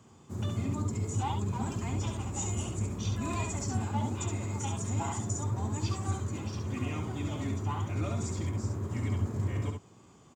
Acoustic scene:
car